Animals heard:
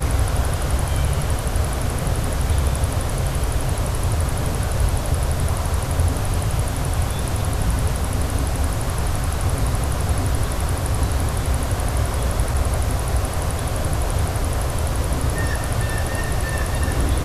Blue Jay